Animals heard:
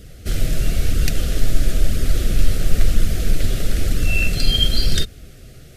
Hermit Thrush